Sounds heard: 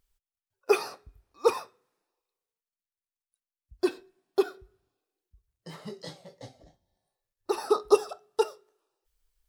cough, respiratory sounds